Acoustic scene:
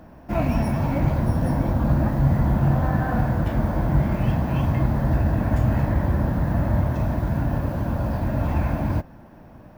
residential area